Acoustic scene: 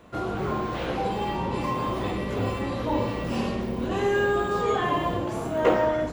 cafe